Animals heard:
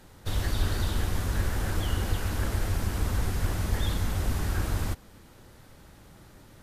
Blue-headed Vireo, Ovenbird